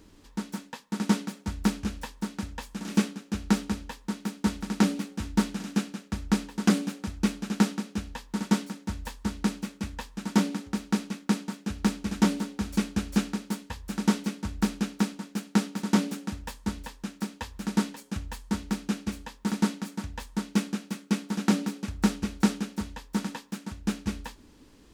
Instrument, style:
drum kit, latin